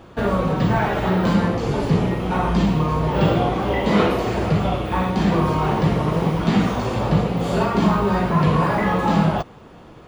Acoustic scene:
cafe